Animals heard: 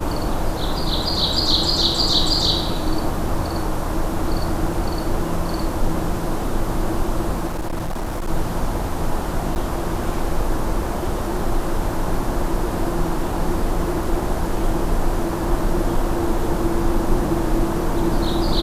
Ovenbird